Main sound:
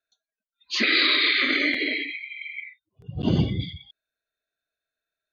sigh